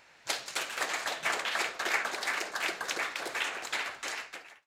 Small applause (~30 people)
group, crowd, acclaim, clap, applauding, claps, cheer, applause, cheering, hand-clapping, clapping, audience, small, applaud